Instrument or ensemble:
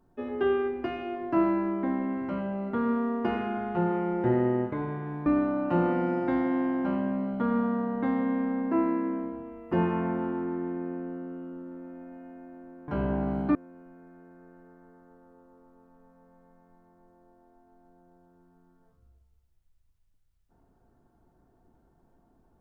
solo piano